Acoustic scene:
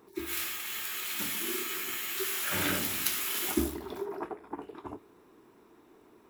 restroom